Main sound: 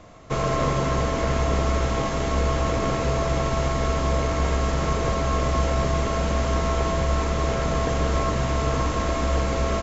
fan